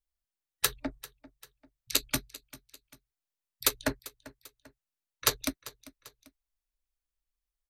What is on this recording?
Pressing spacebar on computer mechanical keyboard
Pressing the spacebar on a computer mechanical keyboard